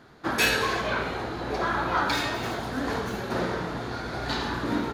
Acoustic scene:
restaurant